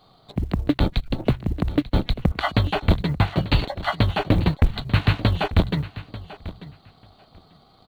11309 Raw-Glitch-Bank-HF
loop, noise